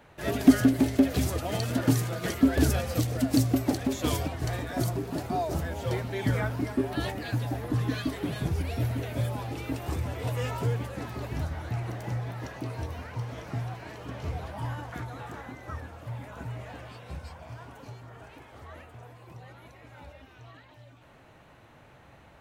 Independence Day Drum Circle
Field recording of drum circle Greenbelt MD by the lake on Independence Day 2014 while waiting for fireworks to start. Recording begins with sound of crowd then drums get louder as circle is approached and then recedes to crowd noise as I walk away. Recorded with Hi Q Recorder app on Moto X.
drum-circle, rhythm